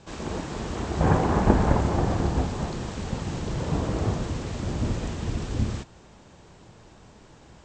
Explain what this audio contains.
Rain, Thunder, Short
field-recording, lightning, nature, rain, storm, thunder, thunderclap, weather